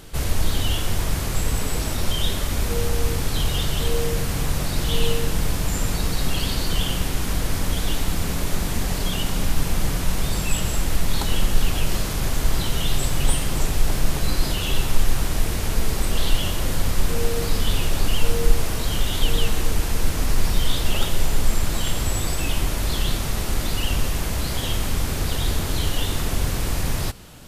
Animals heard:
Golden-crowned Kinglet, Mourning Dove, Red-eyed Vireo